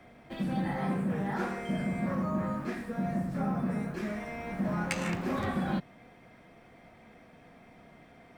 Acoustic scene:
cafe